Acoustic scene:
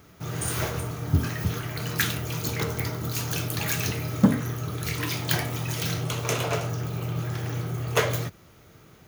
restroom